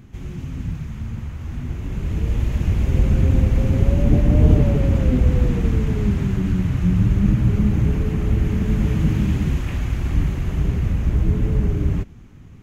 Howling Wind on Backdoor Porch
ambient, blowing, creepy, effects, field, howling, outdoors, recording, scary, sound, wind, windy